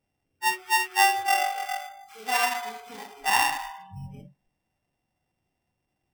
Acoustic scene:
elevator